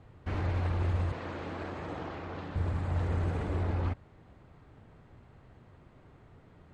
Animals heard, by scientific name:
Haemopsalta rubea